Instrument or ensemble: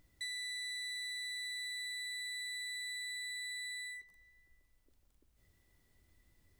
accordion